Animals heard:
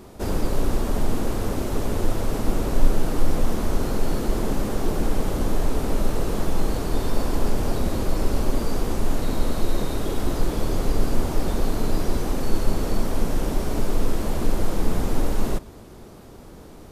Black-throated Green Warbler, Winter Wren, Yellow-rumped Warbler